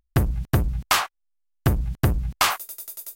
160 Fub dub drums 01
fubby drums for fubby synths